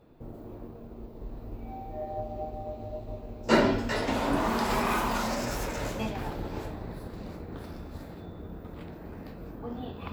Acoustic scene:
elevator